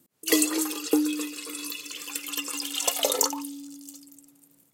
I recorded different types of pouring sounds for a project. This one was too metallic for my purposes.